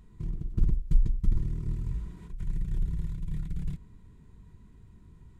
rustle.box-growl 9
recordings of various rustling sounds with a stereo Audio Technica 853A
deep, low, bass, box, rustle, growl, cardboard